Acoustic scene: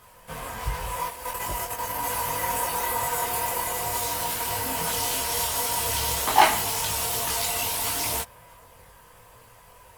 restroom